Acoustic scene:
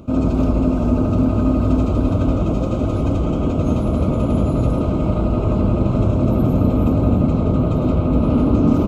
bus